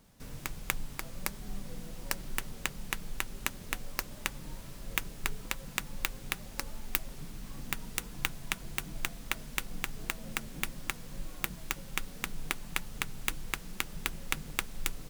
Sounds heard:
tap